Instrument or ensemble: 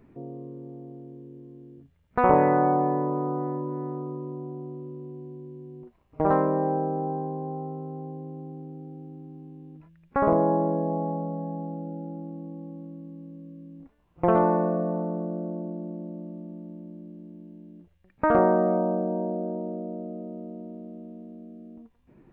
electric guitar